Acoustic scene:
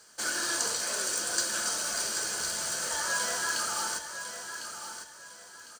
restaurant